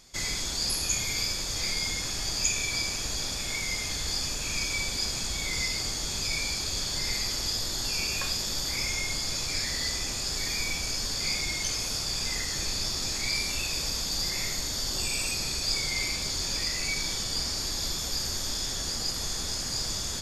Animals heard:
Hauxwell's Thrush, unidentified bird